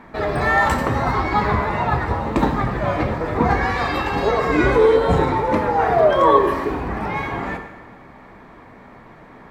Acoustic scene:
park